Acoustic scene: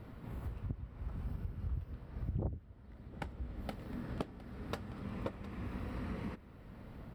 residential area